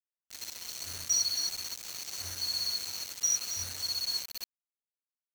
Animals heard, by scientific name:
Boana albomarginata, Scinax alter